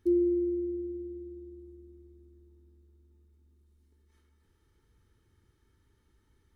Sansula 04 F' [RAW]
Nine raw and dirty samples of my lovely Hokema Sansula.
Probably used the Rode NT5 microphone.
Recorded in an untreated room..
Captured straight into NI's Maschine.
Enjoy!!!
acoustic, sample, metal, percussion, mbira, raw, simple, kalimba, tines, thumb-piano, sampling, tine, sample-pack, one-shot, note, sansula, recording, single-note